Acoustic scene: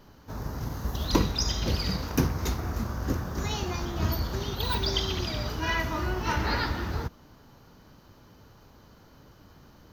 park